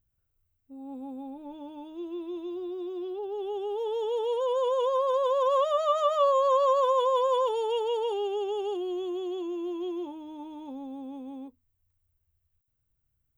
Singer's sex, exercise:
female, scales